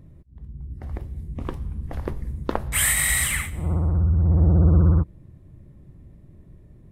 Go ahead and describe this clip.
The sound of the security clearance for the spaceship's control room.